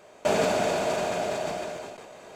These set of samples has been recorded in the Batu Caves temples north of Kuala Lumpur during the Thaipusam festival. They were then paulstretched and a percussive envelope was put on them.
BatuCaves, Paulstretch, Thaipusam